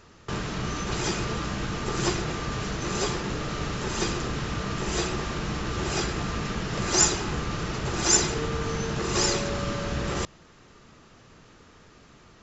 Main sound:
slide rail